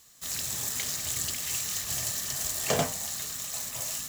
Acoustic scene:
kitchen